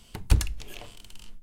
Door Close 01
Office door. Recorded with Zoom H4n.
close, Door, field-recording, handle, open